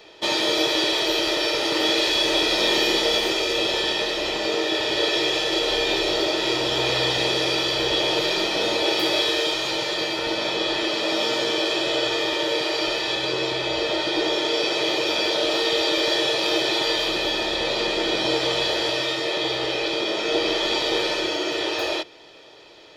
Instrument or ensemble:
suspended cymbal